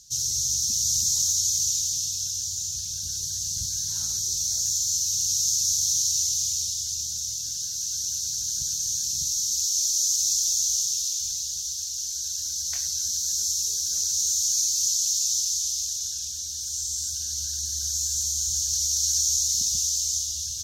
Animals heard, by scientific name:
Magicicada tredecassini